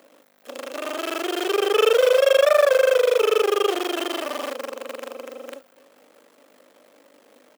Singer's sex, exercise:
female, scales